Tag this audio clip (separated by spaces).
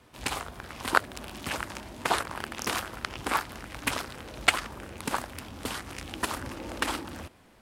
gravel stones walking dirt dust steps walk footsteps